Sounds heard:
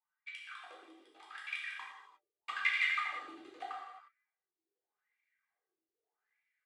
keyboard typing